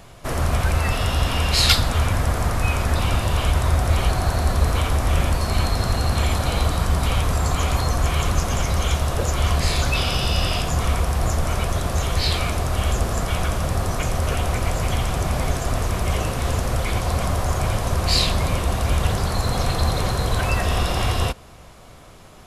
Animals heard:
Red-winged Blackbird